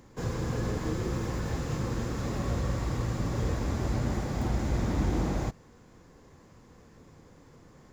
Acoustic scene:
subway